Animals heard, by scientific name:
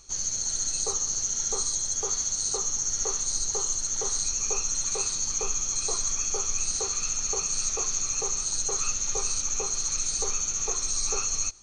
Boana albomarginata, Boana faber